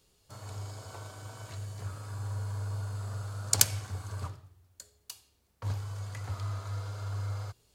Espresso machine
Recording: Tascam DR-1
machine, espresso